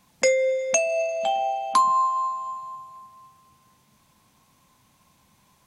Tannoy chime 05
An imitation of a chime you might hear before an announcement is made.